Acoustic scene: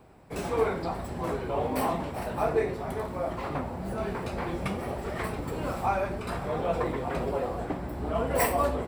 restaurant